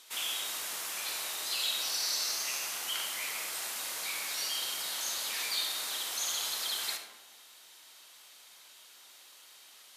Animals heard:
Black-throated Blue Warbler, Ovenbird, Red-eyed Vireo, Scarlet Tanager